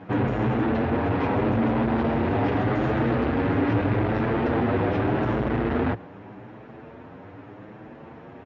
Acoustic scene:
street